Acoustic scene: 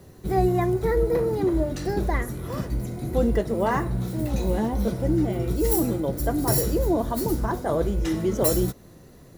restaurant